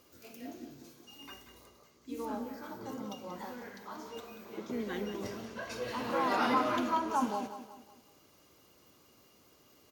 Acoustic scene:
restaurant